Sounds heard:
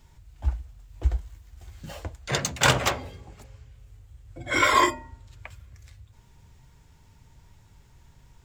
cutlery dishes, footsteps, microwave